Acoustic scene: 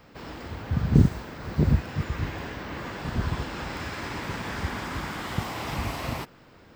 street